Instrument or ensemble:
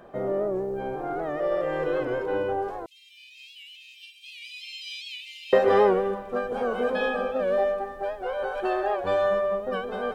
wind octet